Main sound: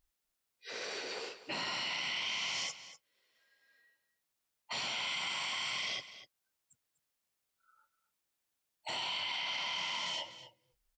sigh